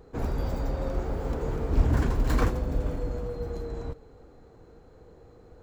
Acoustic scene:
bus